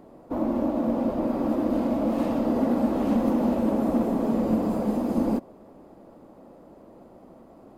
The sound of a subway in movement.
metro, transport, underground, public, subway